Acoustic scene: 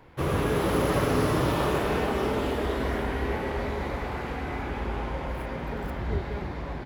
street